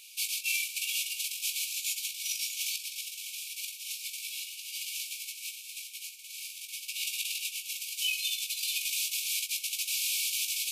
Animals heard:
Brown Creeper, Hermit Thrush, Red-winged Blackbird